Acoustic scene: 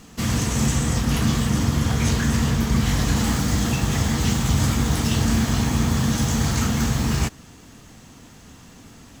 restroom